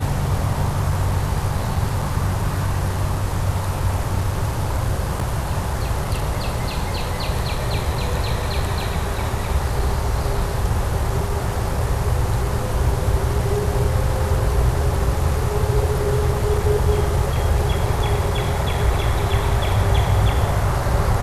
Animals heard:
Northern Cardinal